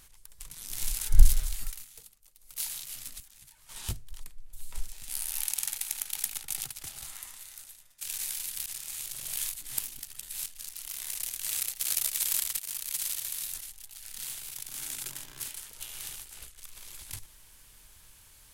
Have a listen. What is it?
Basket Creak
Recording of a wicker basket being opened and closed, and stretched. I use this sound effect in animation for natural things growing and stretching, like plants growing quickly
Recorded with a Zoom H4n